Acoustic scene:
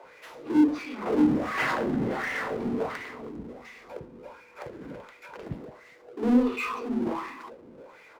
elevator